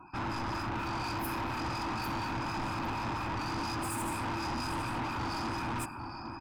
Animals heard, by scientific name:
Hapithus saltator